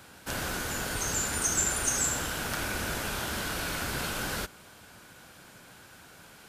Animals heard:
Blackburnian Warbler, Red-eyed Vireo